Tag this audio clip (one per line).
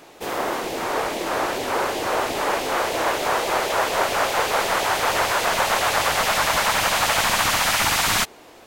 fx
lunar
uplifter